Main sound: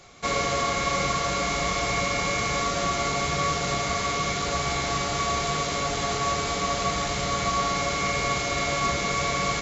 pump